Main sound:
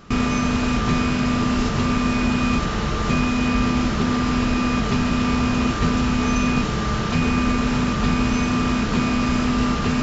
slide rail